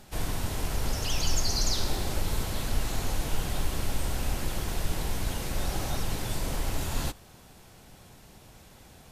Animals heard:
Chestnut-sided Warbler, Indigo Bunting, Ovenbird, Red-eyed Vireo